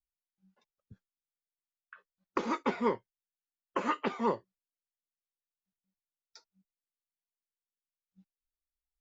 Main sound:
cough